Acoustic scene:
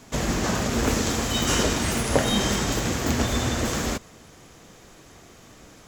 subway station